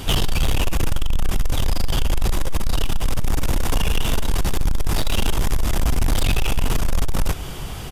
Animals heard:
Red-eyed Vireo, Scarlet Tanager